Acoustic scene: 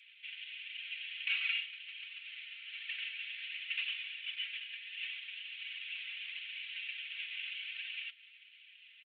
kitchen